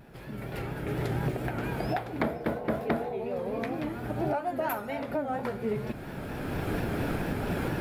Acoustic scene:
cafe